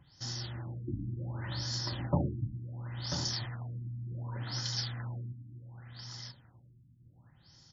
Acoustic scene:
kitchen